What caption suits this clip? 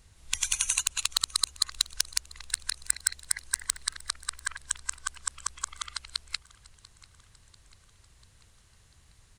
utility knife pitch:reverse
moving the dial of an utility knife (pitch/ reverse manipulated)
MTC500-M002-s14, knife, manipulation, pitch, utility